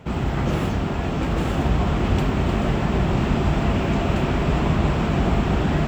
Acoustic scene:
subway